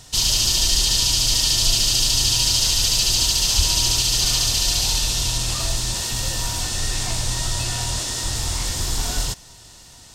Ambience, Jacksonville Zoo, A
A minute of audio taken from within Jacksonville Zoo in northern Florida. You can hear several insects, distant visitors, the whistle of the train that circles the park, and distant hums of machinery including several cooling fans. A little bit of EQ to remove wind interference. If you're in the local area, do give this zoo a visit!
An example of how you might credit is by putting this in the description/credits:
The sound was recorded using a "H1 Zoom recorder" on 22nd August 2017.